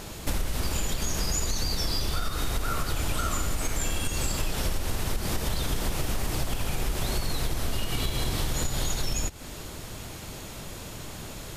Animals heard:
American Crow, Blackburnian Warbler, Brown Creeper, Eastern Wood pewee, Red-eyed Vireo, Wood Thrush